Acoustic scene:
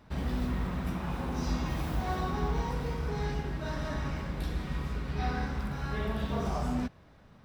restaurant